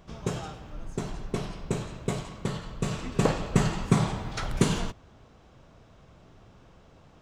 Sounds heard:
hammer, tools